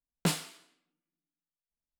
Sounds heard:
snare drum, drum, percussion, musical instrument, music